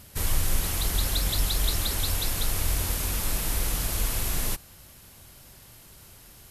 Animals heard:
Hawaii Amakihi